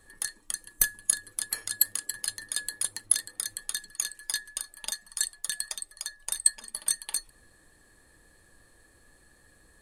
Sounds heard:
liquid